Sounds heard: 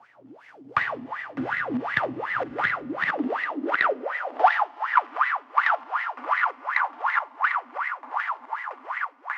footsteps